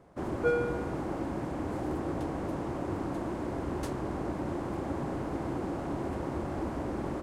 Aircraft (747-400), Interior, Midflight
747-400 passenger jet, interior, midflight.
Recorded on Tascam DR-40.